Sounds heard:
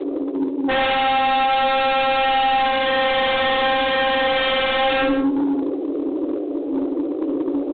bowed string instrument, musical instrument, music